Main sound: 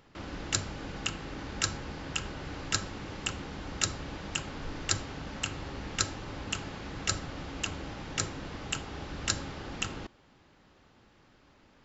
valve